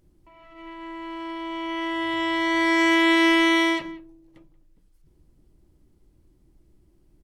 Cello - E4 - bad-dynamics
Part of the Good-sounds dataset of monophonic instrumental sounds.
instrument::cello
note::E
octave::4
midi note::52
good-sounds-id::4395
Intentionally played as an example of bad-dynamics
E4, cello, good-sounds, multisample, neumann-U87, single-note